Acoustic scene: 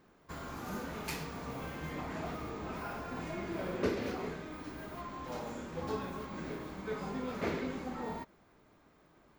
crowded indoor